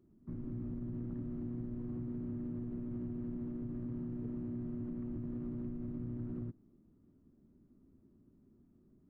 Electrical Hum.L
An electrical buzzing
Buzz, Electric, sound-effects